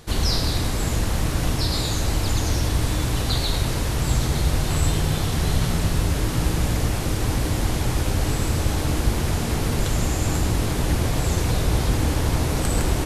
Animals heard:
American Goldfinch, Black-capped Chickadee, Cedar Waxwing